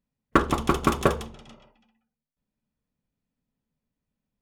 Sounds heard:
knock, door, domestic sounds and home sounds